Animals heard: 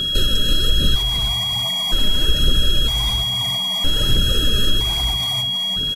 Common Yellowthroat, Ovenbird